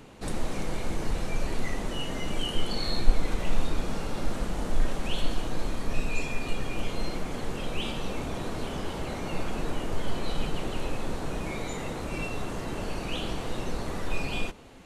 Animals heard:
Iiwi